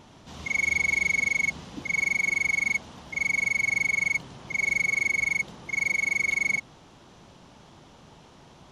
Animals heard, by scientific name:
Oecanthus pellucens